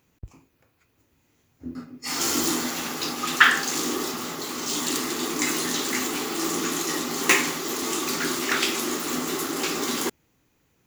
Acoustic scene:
restroom